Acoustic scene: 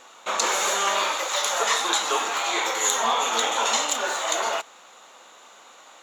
restaurant